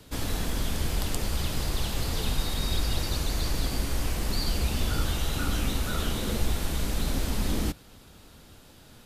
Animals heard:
American Crow, Chestnut-sided Warbler, Eastern Wood pewee, Ovenbird, White-throated Sparrow